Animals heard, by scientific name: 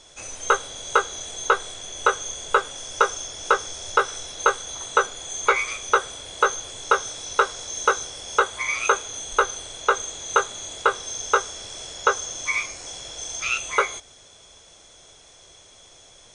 Boana albomarginata, Boana faber